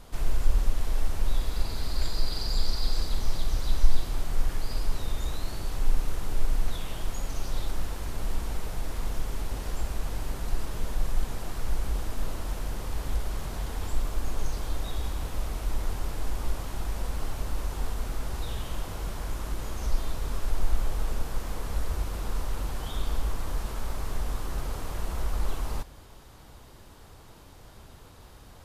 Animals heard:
Black-capped Chickadee, Blue-headed Vireo, Eastern Wood pewee, Ovenbird, Pine Warbler